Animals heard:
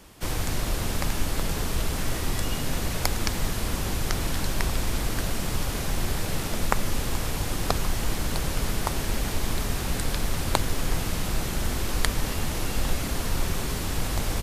Hermit Thrush